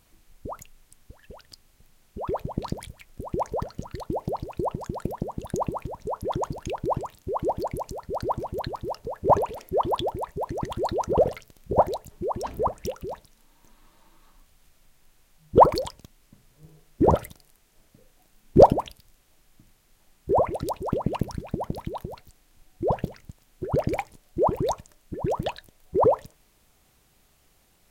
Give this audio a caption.
Recorded with Rode VideomicNTG. Raw so you can edit as you please. Me using a large tube to create bubbles in a sink.